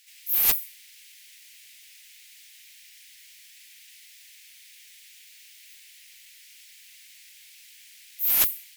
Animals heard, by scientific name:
Poecilimon affinis